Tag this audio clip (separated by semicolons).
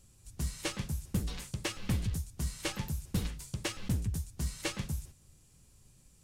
120bpm; beat; break; breakbeat; distorted; drum; funk; hip; hop; loop; sfx; trace